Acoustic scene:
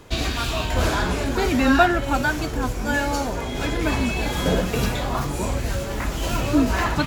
restaurant